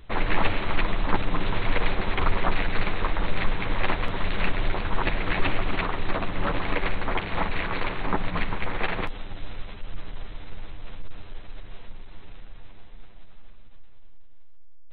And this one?
It sounds like strong fire burning.